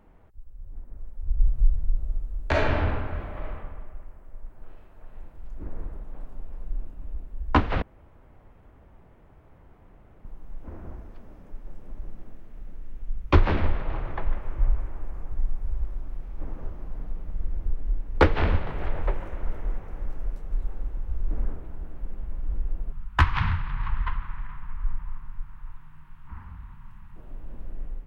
Recorded 70mm salute cannons at a distance of about a half a mile. The battery of cannons in near a river in a valley on the Hudson River.
cannon, military, explosion